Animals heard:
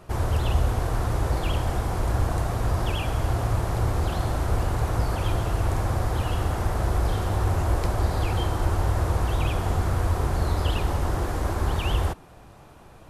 Red-eyed Vireo